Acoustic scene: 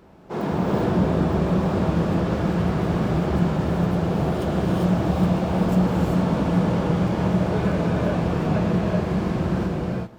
subway station